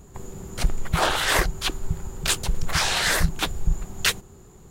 Short segment of a zombie walking on concrete.
folie, steps, zombie